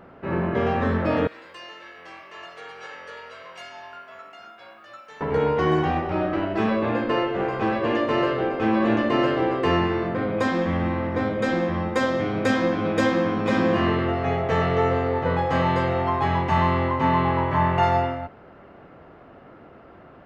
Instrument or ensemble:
solo piano